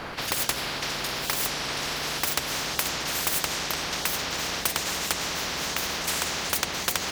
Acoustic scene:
restaurant